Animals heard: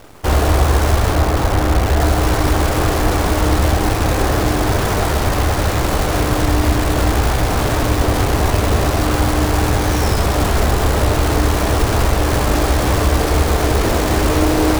Red-winged Blackbird